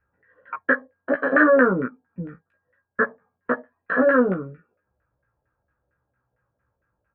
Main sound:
throat clearing